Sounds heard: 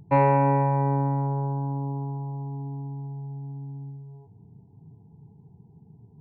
acoustic guitar, guitar, plucked string instrument, musical instrument, music